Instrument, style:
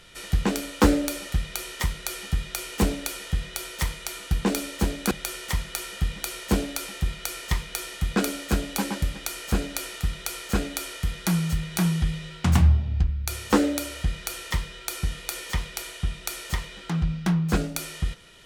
drum kit, dance